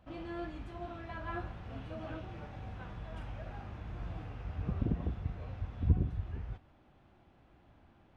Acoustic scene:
residential area